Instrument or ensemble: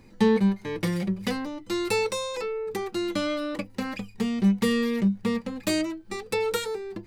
acoustic guitar